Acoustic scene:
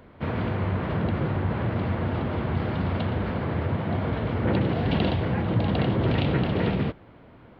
bus